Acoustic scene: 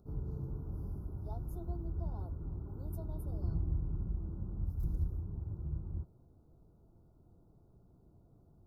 car